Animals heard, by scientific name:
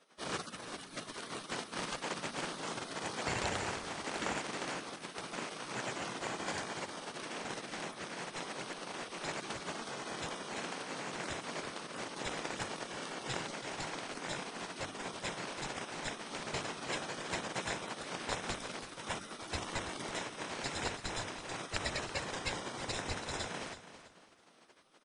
Dendropsophus nanus, Leptodactylus podicipinus, Physalaemus albonotatus